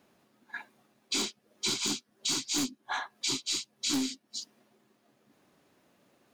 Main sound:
sniff